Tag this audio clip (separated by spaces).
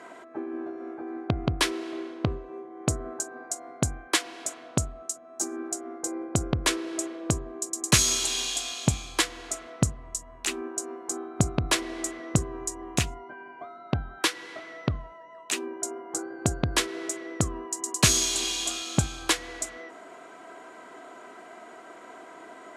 2016 Hip bass beat drum free hard hop instrumental kick loop new random rap snare trap